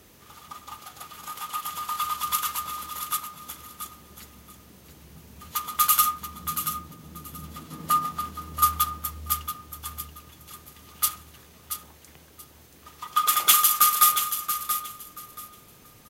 playing-the-heater2
Recorded in a hotel's bathroom - heater with bars is really great instrument.
heater, bathroom